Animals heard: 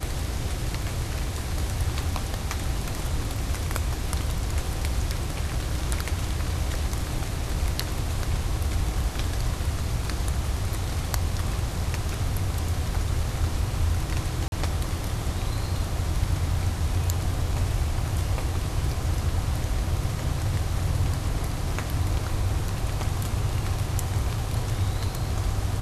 Eastern Wood-Pewee